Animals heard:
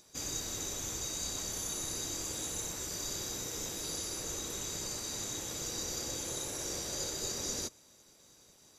unidentified bird